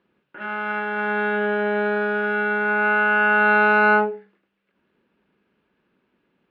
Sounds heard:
bowed string instrument, musical instrument, music